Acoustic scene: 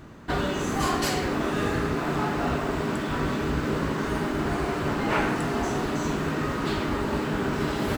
restaurant